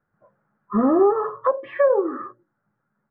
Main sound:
sneeze